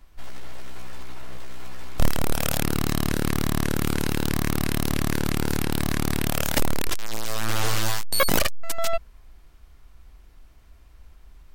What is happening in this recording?
Raw import of a non-audio binary file made with Audacity in Ubuntu Studio